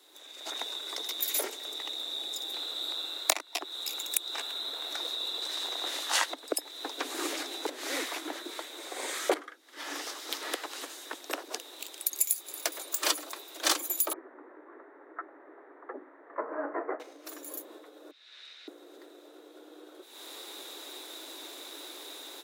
recording of getting into a car and driving away at night
driving, keys, engine, car, car-door, crickets, auto, night, slam, accelerate